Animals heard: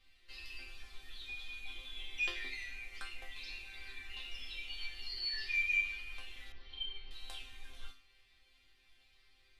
Apapane, Iiwi, Red-billed Leiothrix